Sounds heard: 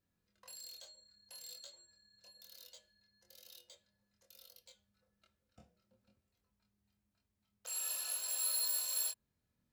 alarm, clock, mechanisms